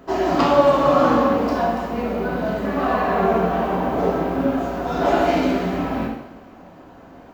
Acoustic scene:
crowded indoor